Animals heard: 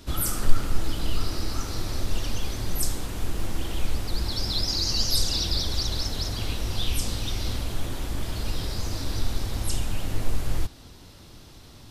American Crow, Chestnut-sided Warbler, Eastern Chipmunk, Indigo Bunting, Ovenbird, Red-eyed Vireo